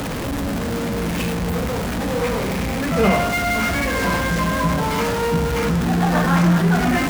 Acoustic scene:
cafe